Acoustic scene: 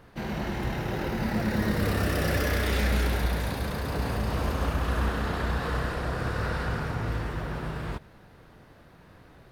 residential area